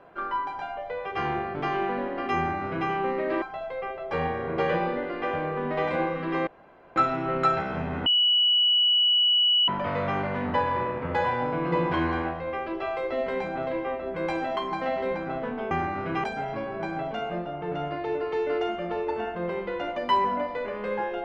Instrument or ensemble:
solo piano